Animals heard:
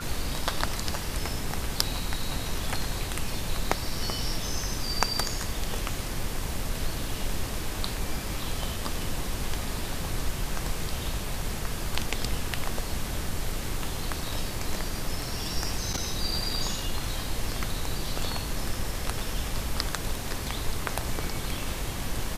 Black-throated Green Warbler, Red-eyed Vireo, Winter Wren